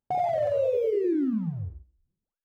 Attack Zound-10
Similar to "Attack Zound-01" but with a longer decay. This sound was created using the Waldorf Attack VSTi within Cubase SX.